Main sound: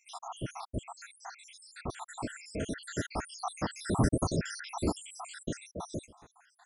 waves